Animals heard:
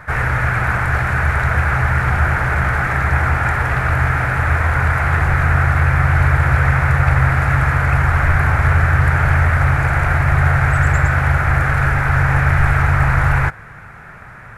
Black-capped Chickadee